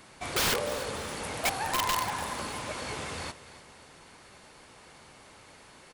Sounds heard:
bird, wild animals, animal